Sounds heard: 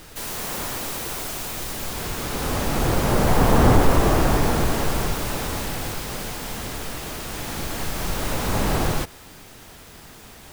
waves and surf, ocean, water